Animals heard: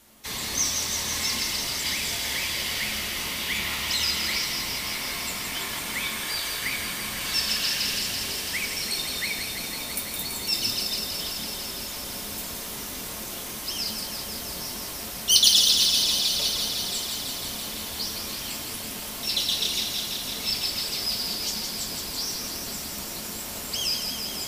Speckled Mousebird